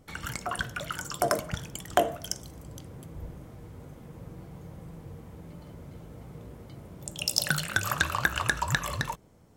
wine pouring 77mel 190213
Pouring liquid from wine bottle into glass.
liquid, wine, pouring, glass